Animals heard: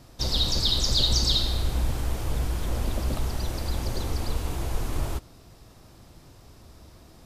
Ovenbird